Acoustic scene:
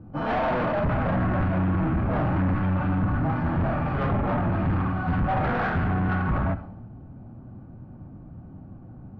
crowded indoor